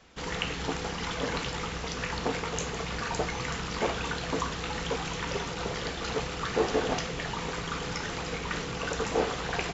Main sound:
pump